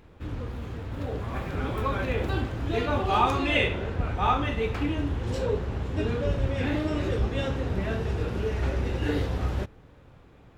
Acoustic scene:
restaurant